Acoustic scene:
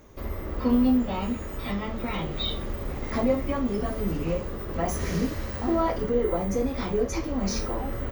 bus